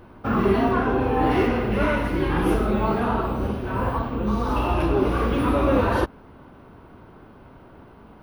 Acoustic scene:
crowded indoor